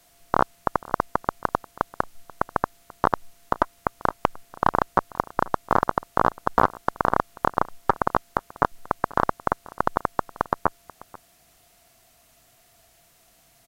This is just a cable not plugged into anything going into a Nord Modular patch. So basically filtered and manipulated noise!
crackle, bits, nord, noise